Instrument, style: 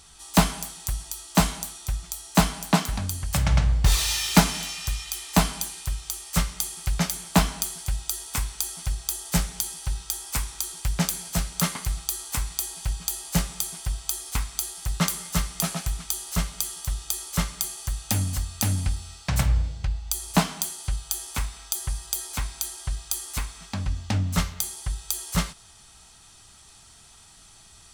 drum kit, dance